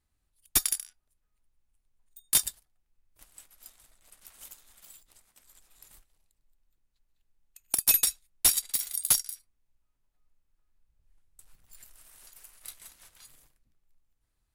Glass on Glass
Broken pieces of a Coor's Light glass being dropped on a plastic bag containing other broken pieces. Near the end smaller pieces are being used.
breaking, broken, cup, glass, smash, smashing